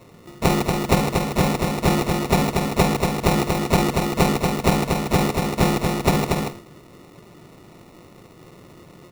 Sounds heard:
guitar, plucked string instrument, musical instrument, music